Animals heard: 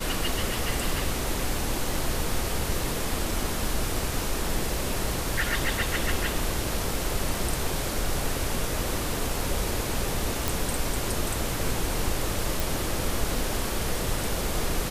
Steller's Jay